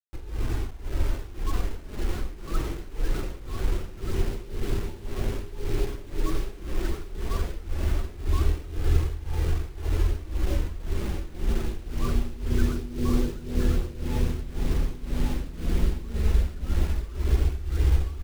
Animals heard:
Cabanis's Wren, Gray-cowled Wood-Rail